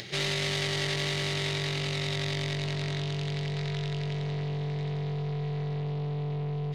Dist Chr A&D 5th fret
A (5th) string 5th fret, and the D (4th) string 5th fret. Down strum.
chords, distorted, distorted-guitar, distortion, guitar, guitar-chords, rhythm, rhythm-guitar